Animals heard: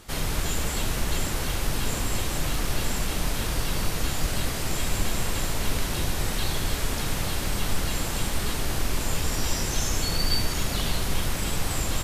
Black-throated Green Warbler, Golden-crowned Kinglet, Red-breasted Nuthatch